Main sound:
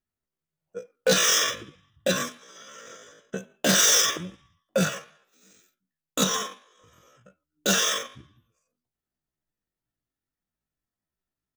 cough